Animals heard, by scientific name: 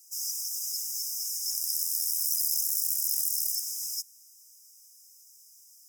Conocephalus fuscus